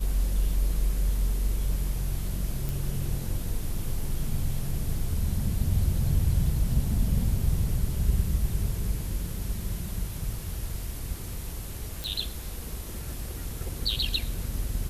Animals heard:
Eurasian Skylark